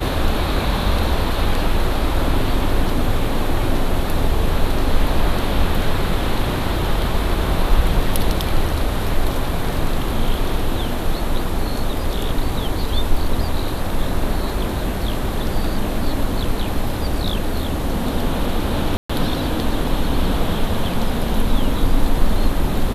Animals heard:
Eurasian Skylark, Hawaii Amakihi